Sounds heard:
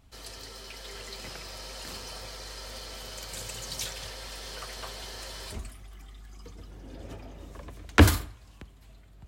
running water, wardrobe drawer open close